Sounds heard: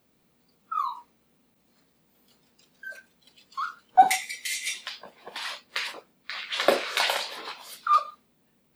dog, domestic animals and pets, animal